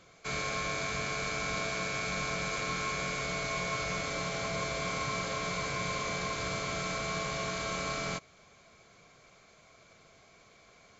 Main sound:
pump